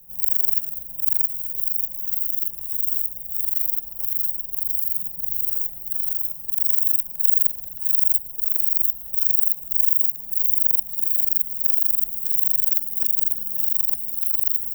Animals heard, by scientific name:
Bicolorana bicolor